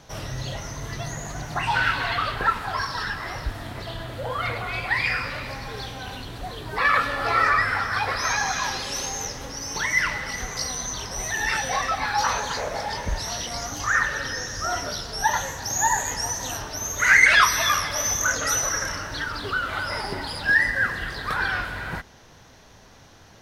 Smalltown Playground Summer Afternoon
This is the first recording I made with my Zoom H1 (probably will be making more soon). I made it from my balcony, late afternoon - there is a large playground surrounded with 4 four-storied blocks, so there's a great echo. The birds are very noisy at this time of day here and kids as well. There are also some distinct parents talking in the background. Recorded in small town in Poland.
screaming, playground